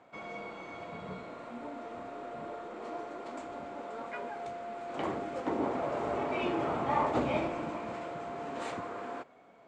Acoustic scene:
subway